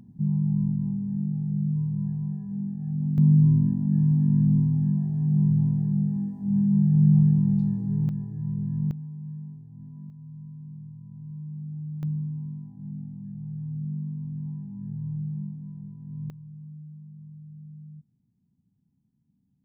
metallic drone
A strange drone created by feedback loops.
ambient, drone, electric, electronic, feedback, future, metal, noise, sci-fi, sound-design, spaceship, strange, weird